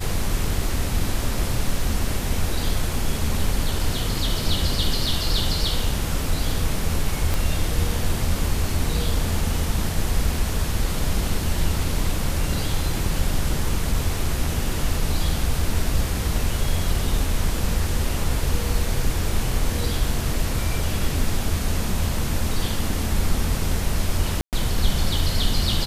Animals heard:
Hermit Thrush, Ovenbird, Yellow-bellied Flycatcher